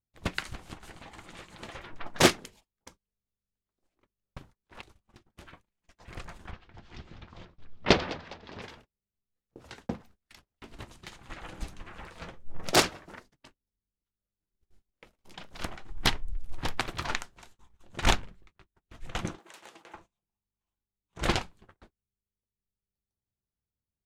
Paper thrown around in the air
This sound I recorded by physically throwing paper up in the air , but right in front of the microphone. I threw the paper seven or eight times. I added an EQ in order to create a sharper sound with paper being thrown. The sharp sound aids in the sound of the paper rubbing together as they fall down
sheets, paper-Throwing, Ruffling, paper-Paper